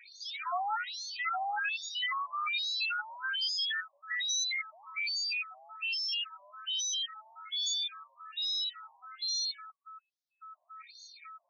Uplifter Sweep 10s Three-Tones
Three generated tones with varying degrees of modulation sweeping up from 0.1--13k hz. Panned left, right, center.
119, build, build-up, effect, FX, noise, sidechain, sine, sweep, sweep-up, tone, uplifter, up-sweep, upsweep